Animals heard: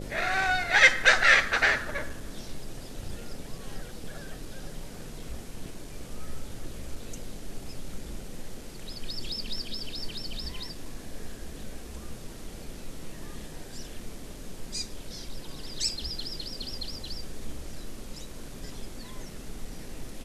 Chinese Hwamei, Erckel's Francolin, Hawaii Amakihi